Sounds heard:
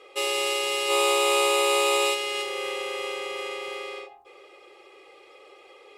harmonica, musical instrument, music